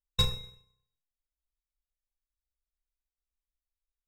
STAB 019 mastered 16 bit
An electronic percussive stab. A little electronic metallic percussion
sound. Created with Metaphysical Function from Native Instruments.
Further edited using Cubase SX and mastered using Wavelab.